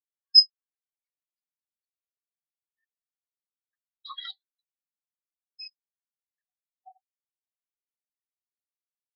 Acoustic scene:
elevator